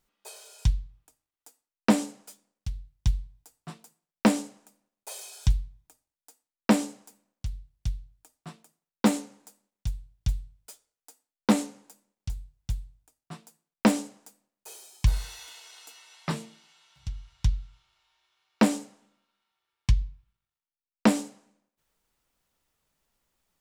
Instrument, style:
drum kit, rock